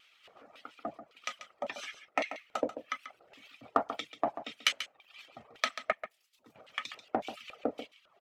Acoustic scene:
kitchen